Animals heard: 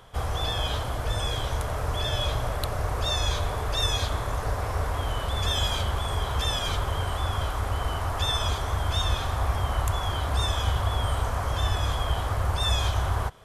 Blue Jay, Tufted Titmouse